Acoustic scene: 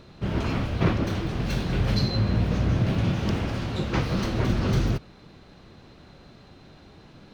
bus